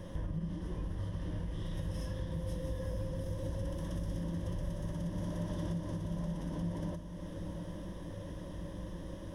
interior train metro subway underground between two stations overground another train passes
above-ground, field-recording, interior, light-rail, metro, overground, subway, train, travel, travelling, underground